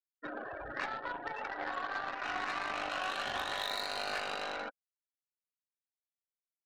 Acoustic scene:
cafe